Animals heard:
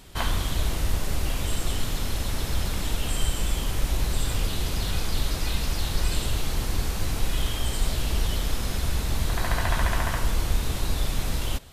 Blue Jay, Dark-eyed Junco, Downy Woodpecker, Ovenbird, Red-breasted Nuthatch, Red-eyed Vireo, Unknown